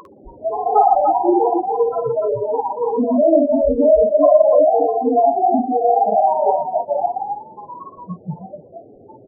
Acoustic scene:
crowded indoor